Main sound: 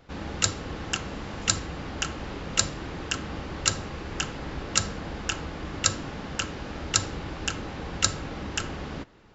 valve